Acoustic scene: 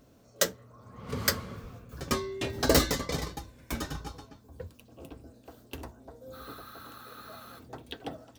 kitchen